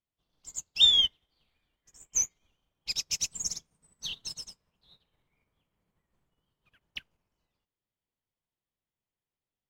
140809 FrybgWb CompostHeap Evening F
A summer evening in a vineyard by the German town of Freyburg on Unstrut.
The recording abounds with natural background noises (wind in trees, birds, insects).
The recorder is located next to a compost heap at the bottom of the vineyard, facing across the valley below.
These are the FRONT channels of a 4ch surround recording.
Recording conducted with a Zoom H2, mic's set to 90° dispersion.